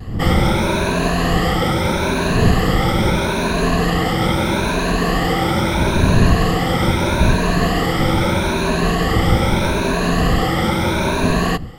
This is the refridgeration unit of the semi at the grocery store, you guessed it, recorded with my Samson USB mic and my laptop.
automotive, engine, field-recording